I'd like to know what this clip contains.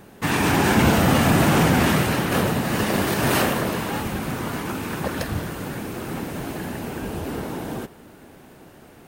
The sound of the waves at Victoria beach in Laguna Beach California. Recorded with my standard voice recorder from my Galaxy 7 Samsung smartphone.